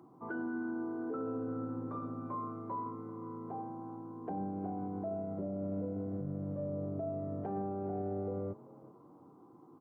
Messy Love Piano in G Major
cinematic, g, love, major, music, piano, soundtrack